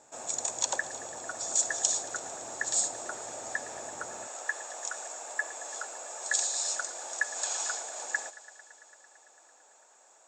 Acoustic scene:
car